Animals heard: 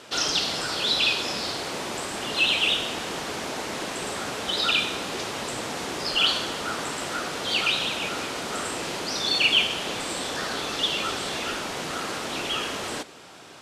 American Crow, Ovenbird, Red-eyed Vireo